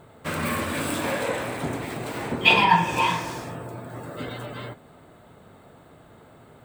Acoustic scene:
elevator